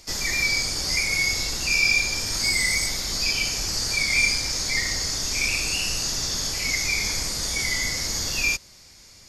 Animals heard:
Hauxwell's Thrush, unidentified bird